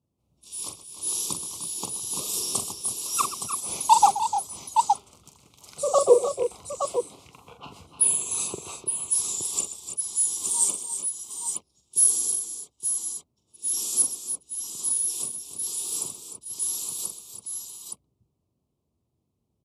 My dog Loba (mix of yorkshire and schnauzer). Recorded in Protools + Roland Quad Capture + AKG CK93 mic